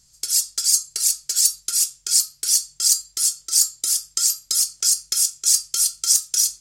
Knife Sharpening2
LM49990, EM172, vegetables, Primo, chef